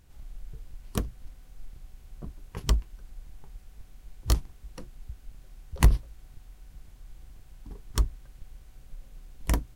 Ceiling Light Switch on 1990 Volvo 240 Sedan
The ceiling light switch being flicked on a 1990 Volvo 240 DL sedan.
1990s, vintage, vehicle, volvo, 1990, volvo-240, car, cars, old-car, light, old-cars, 90s, switches, 1990s-car, light-switch, automotive, 240, antique-car, switch, nineties, vintage-car